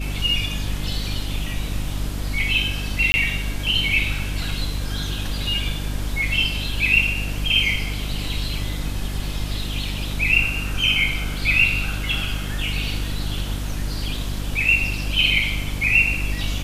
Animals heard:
American Crow, American Robin, Eastern Kingbird, Hermit Thrush, Red-eyed Vireo